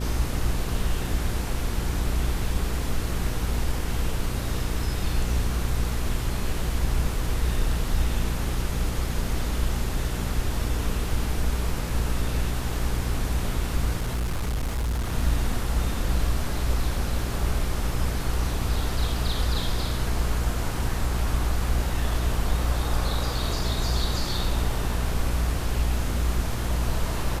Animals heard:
Black-throated Blue Warbler, Black-throated Green Warbler, Blue Jay, Ovenbird